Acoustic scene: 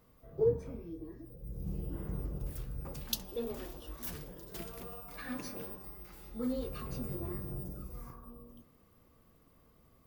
elevator